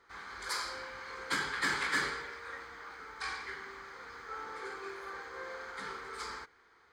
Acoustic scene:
cafe